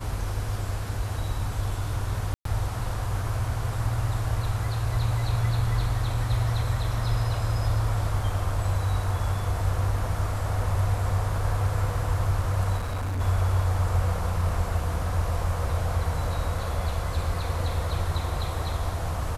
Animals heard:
Northern Cardinal, Song Sparrow